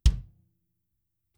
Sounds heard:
bass drum, drum, percussion, musical instrument, music